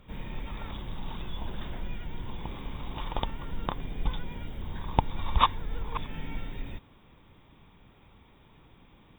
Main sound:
mosquito